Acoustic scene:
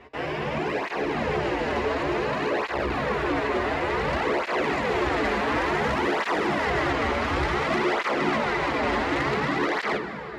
park